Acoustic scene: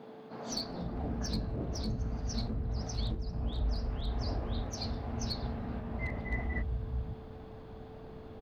park